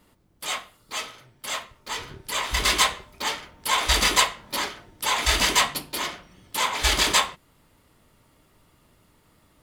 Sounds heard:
engine